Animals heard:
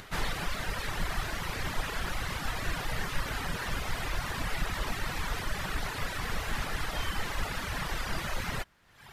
Hermit Thrush, Ovenbird